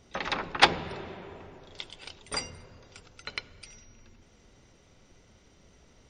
Clattering Keys 03 processed 01
rattling, shake, shaking, metal, motion, shaked, clattering, rattle